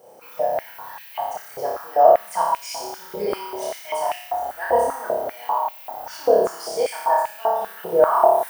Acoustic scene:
car